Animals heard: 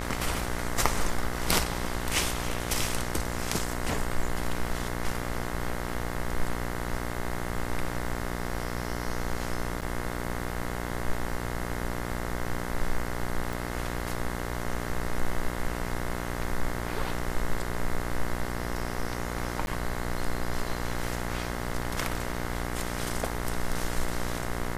Northern Parula, Yellow-rumped Warbler